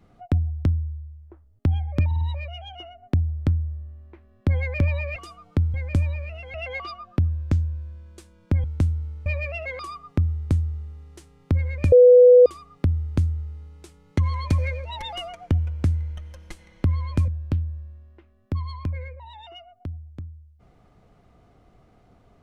VCV rack [25thJuly2020]
A few seconds of today's tinkering.
VCV rack patch:25thJuly2020
modular, patch, rack, software, synth, synthesizer, vcv